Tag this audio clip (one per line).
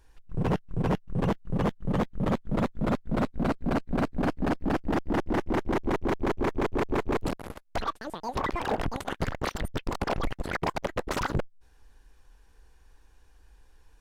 just-plain-mental
core
bending
rythmic-distortion
coleco
experimental
glitch
murderbreak
circuit-bent